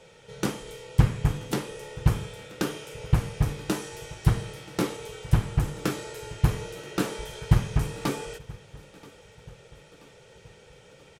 This is a drum pattern played by me for a song. It's a full mix of three microphones - one behind the kit, along with snare and kick drum mics.